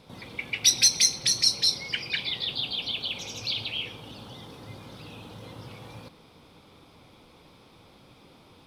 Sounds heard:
bird vocalization and bird call and bird song, bird, wild animals, animal